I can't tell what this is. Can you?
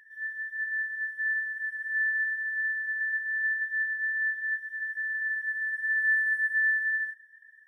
glass pad A
Applied Hourglass to glass-bowing sounds.